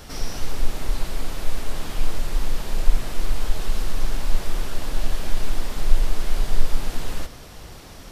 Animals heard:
Black-throated Blue Warbler